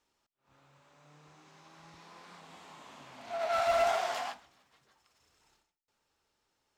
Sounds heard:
car, motor vehicle (road), vehicle